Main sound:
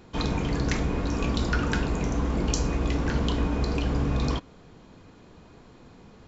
pump